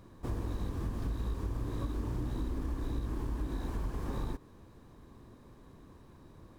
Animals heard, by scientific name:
Eumodicogryllus bordigalensis